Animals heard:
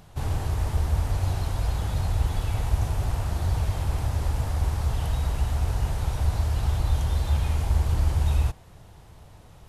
Red-eyed Vireo, Veery